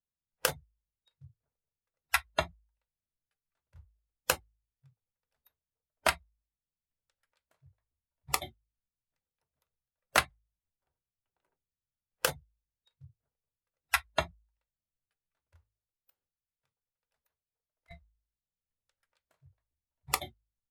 Briefcase Latch close
Stereo Recording of a briefcase latch
box, case, close, Cabinet, Briefcase, Latch